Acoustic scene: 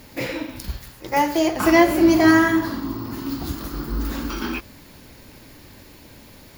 elevator